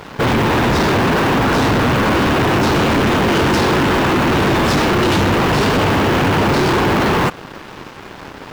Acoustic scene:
residential area